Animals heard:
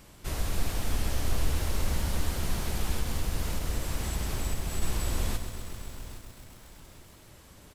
Golden-crowned Kinglet